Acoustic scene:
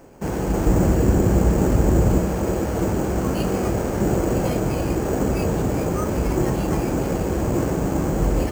subway